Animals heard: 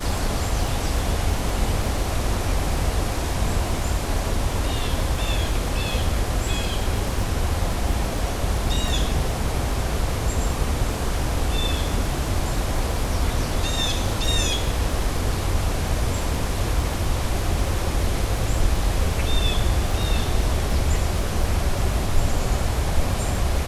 Black-capped Chickadee, Blue Jay